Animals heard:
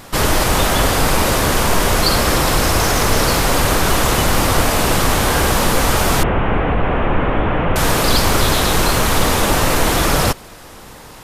Dark-eyed Junco, Dusky Flycatcher